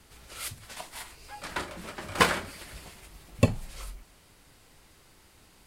Getting a tattoo
Recording of some sounds you can hear in a tattoo-studio.
Getting the ink ready, shaking the bottle, putting ink in the little plastic pots, getting the chair ready with plastic, putting on gloves, tattooing dotwork, some humming of the tattoo-artist.
Recorded with a Tascam DR-40.
tattoo, tattoo-artist, tattoo-studio, getting, tattoos, ink, shop, tattoo-shop, a